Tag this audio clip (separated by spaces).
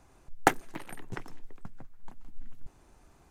cliff rock throw